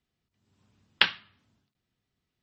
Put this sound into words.
12. Golpe Palo (4)
Golpe, Madrazo, Palo